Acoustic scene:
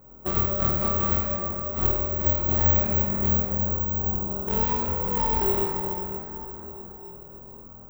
car